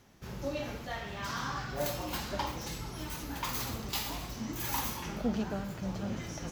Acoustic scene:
restaurant